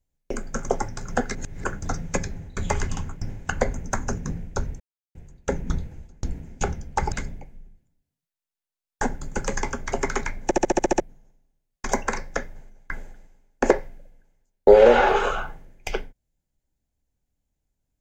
Just recorded with my M-Audio Microtrack a friend typing a mail with its MacBook Pro via Skype.
laptop, send, sent, apple, typing, mail, keyboard